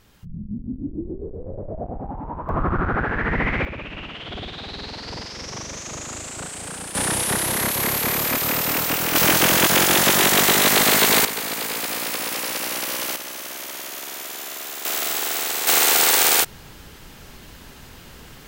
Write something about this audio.
Sci-Fi Engine - Light Cycle
Sci-Fi engine sound effect. I was trying to create a sound reminiscent of the Tron light cycles.
Fairly simple pitch sweep type sound overall, using filter and pitch modulation and envelopes. Synthesized in Synlenth1, resampled and recorded in Ableton Live.
This sound is composed of 5 individual pitch sweep sounds, each with different synthesizer settings, then panned and layered together.
drone, engine, light-cycle, pitch-sweep, sci-fi, tron